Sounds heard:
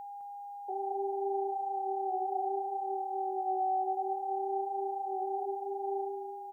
trumpet, brass instrument, musical instrument, music